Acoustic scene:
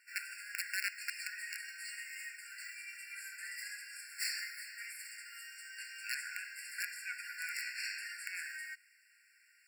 restaurant